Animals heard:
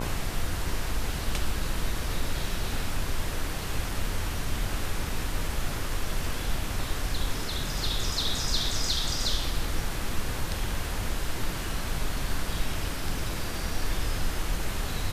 Ovenbird, Winter Wren